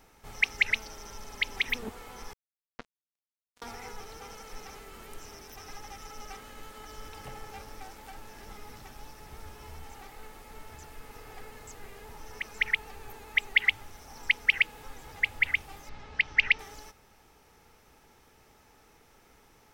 Quail callings, cicadas and Sandwasps in background. Sennheiser ME66 > Shure FP24 > iRiver H120 (rockbox)/ canto de codorniz, con chicharras y Bembix al fondo